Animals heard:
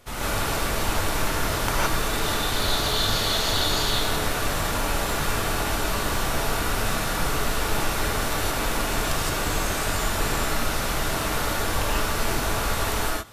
Blackburnian Warbler, Ovenbird